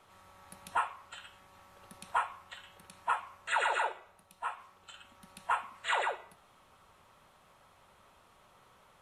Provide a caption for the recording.
bubble shooter 161010
16.10.10: the bubble shooter sound. my office. during of the PhD defence preparations.
Poznan, Poland
game, shhoting, internet, home, computer